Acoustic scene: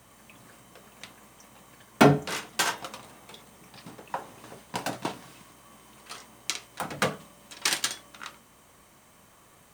kitchen